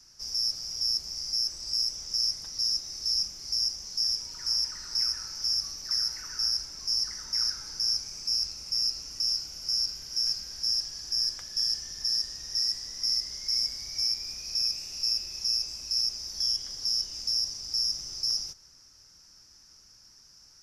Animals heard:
Cinnamon-rumped Foliage-gleaner, Long-winged Antwren, Ringed Antpipit, Thrush-like Wren, unidentified bird